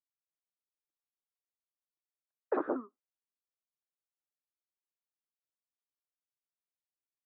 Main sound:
cough